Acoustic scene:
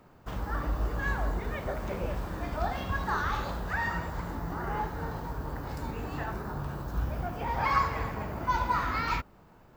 residential area